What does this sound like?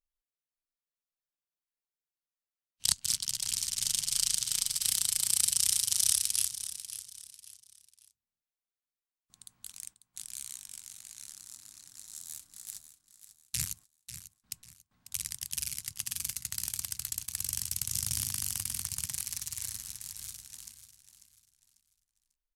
Beads-Pulled-by JGrimm
Various zipping sounds. Great for cartoon animation vids.
USES: Cartoon car driving off. Robot movements. Titles, words, and letters sliding from the side of the screen.
Use the zipping sound of the beads being pulled to create a feeling of something moving from here to there by editing the sound.
-[ RECORDING INFO ]-
Created by pulling a long strand of Christmas Tree beads in my hands while in front of the mic.
STUDIO MIC: AT4033
RECORDED IN: Adobe Audition 3
MASTERED: Using EQ, Compressed, Noise Gated, and Normalized to -.1
*NO CREDIT IS EVER NEEDED TO USE MY SAMPLES!
car, cartoon, robot, sounds